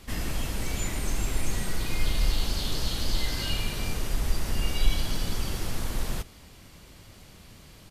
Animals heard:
Blackburnian Warbler, Ovenbird, Rose-breasted Grosbeak, Wood Thrush, Yellow-rumped Warbler